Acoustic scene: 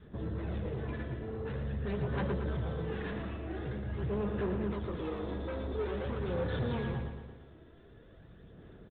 cafe